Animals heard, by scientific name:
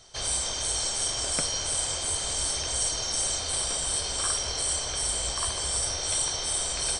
Phyllomedusa distincta